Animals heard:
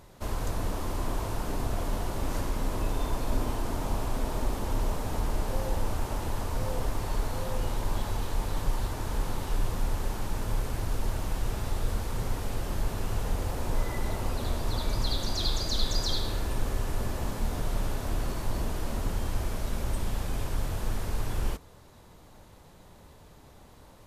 Hermit Thrush, Mourning Dove, Ovenbird